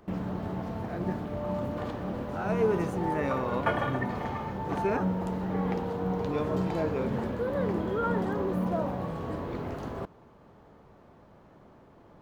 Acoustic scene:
crowded indoor